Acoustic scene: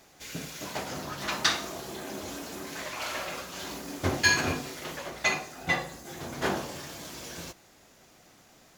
kitchen